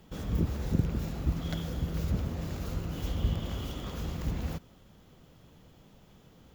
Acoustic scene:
residential area